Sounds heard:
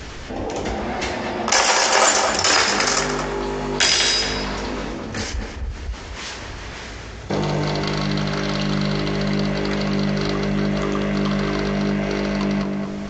coffee machine, cutlery dishes, wardrobe drawer open close